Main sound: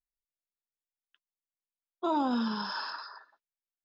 sigh